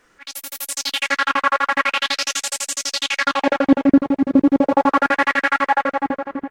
26 ca dnb layers
These are 175 bpm synth layers background music could be brought forward in your mix and used as a synth lead could be used with drum and bass.
fx, drum, techno, layers, samples, sound, rave, edm, club, sample, bass, dub-step, drop, electro, multi, lead, tech, background, glitch-hop, loop, effect, dance, trance, electronic, synth, house, layer